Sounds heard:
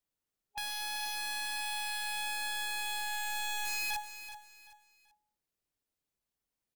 wind instrument and woodwind instrument, musical instrument, music